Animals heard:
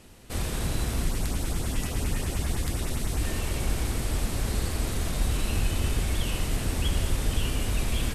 Scarlet Tanager